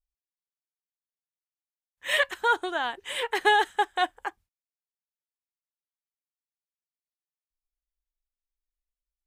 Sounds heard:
chuckle and chortle, laughter, human voice